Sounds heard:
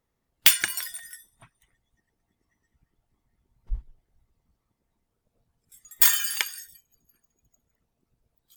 shatter, glass